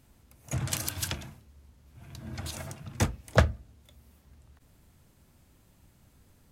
Wooden drawer; openshut
Opening and closing a wooden desk drawer
open, drawer, wooden-drawer, close